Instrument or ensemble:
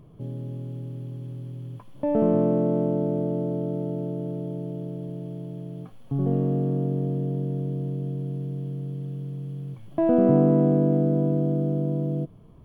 electric guitar